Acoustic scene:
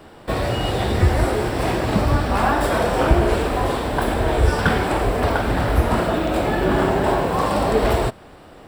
crowded indoor